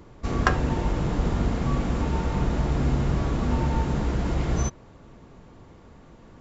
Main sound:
valve